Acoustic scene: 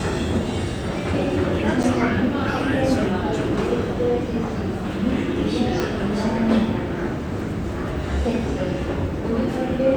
crowded indoor